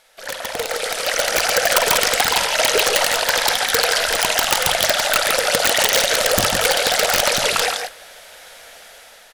water trickle 1
A small stream in the forest pouring over some rocks with an interesting sound. Loops quite seamlessly.Recorded with Zoom H4 on-board mics.
environmental-sounds-research, stream, field-recording, water, flow, trickle, river